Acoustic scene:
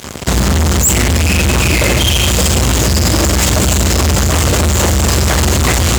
park